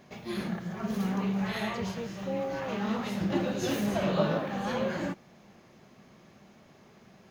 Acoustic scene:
crowded indoor